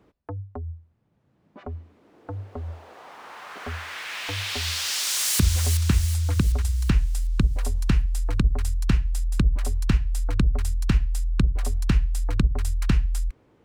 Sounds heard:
bass drum, drum, percussion, musical instrument, music